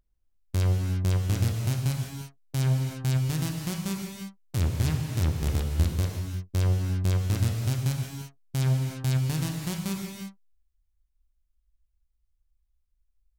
Freeze 1-Bass-Gekko-1
A short phat loop-able bass line.
bassline, short, loop